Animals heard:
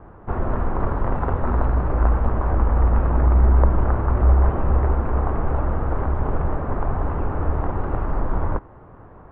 Eastern Wood pewee